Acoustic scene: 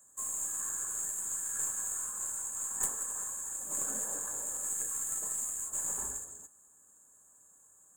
kitchen